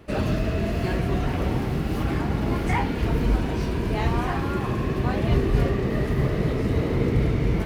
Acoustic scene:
subway